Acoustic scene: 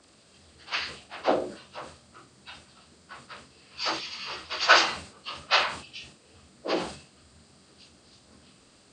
kitchen